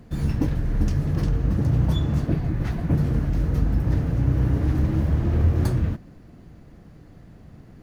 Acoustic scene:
bus